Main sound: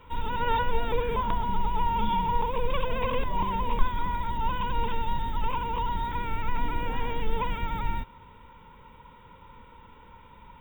mosquito